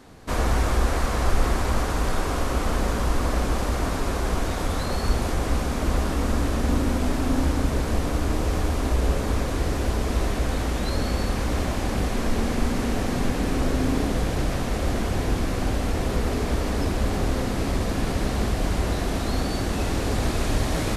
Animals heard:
unidentified bird